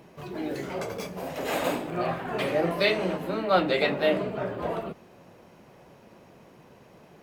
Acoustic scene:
crowded indoor